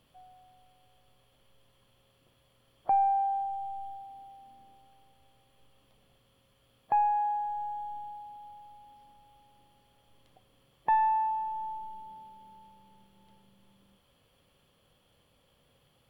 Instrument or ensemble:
electric guitar